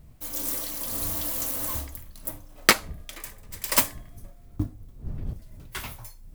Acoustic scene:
kitchen